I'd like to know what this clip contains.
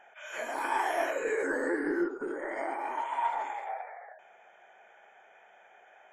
Zombie Growl (Short)
This is a copy of my first uploaded sound, "Zombie Growl" except this version gets rid of the gasp or moan or whatever you wanna call it from the beginning of the track.
beast, creature, creepy, dead, evil, gasp, gasping, ghoul, groan, growl, growling, horror, moan, monster, roar, scary, snarl, snarling, undead, voice, zombie